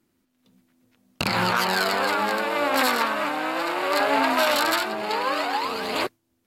Zipper + fart feel. Gravador na corda da guitarra
The sound of my phone scratching my guitar string while recording.
acoustics, Guitar, Phone, Recorder, Strings